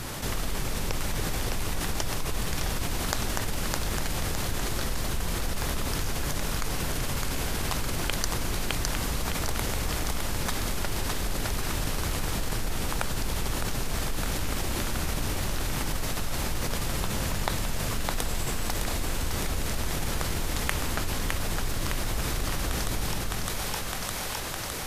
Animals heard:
Golden-crowned Kinglet